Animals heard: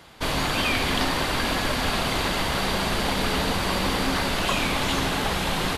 Brown Jay